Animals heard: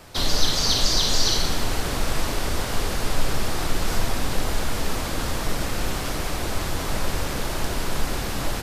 Ovenbird